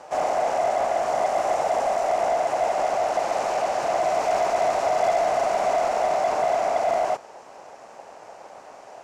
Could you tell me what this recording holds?
porto 22-05-14 waves during a storm, wind .1
Breaking waves in a stormy day with wind, sand beach
rock, sea, tide, atlantic, wind, field-recording, sand, sea-side, waves, binaural, storm, spring, water, surf, wave, beach, ocean